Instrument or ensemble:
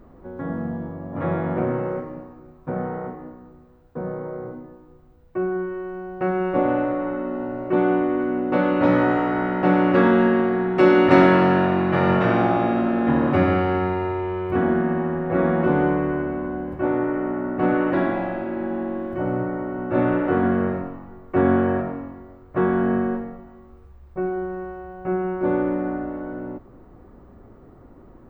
solo piano